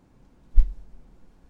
Quick movement sound. Fitting for hits, jumps or scene cuts.